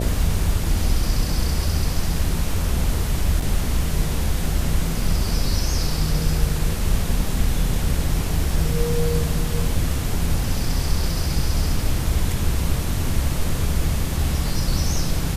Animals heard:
Dark-eyed Junco, Magnolia Warbler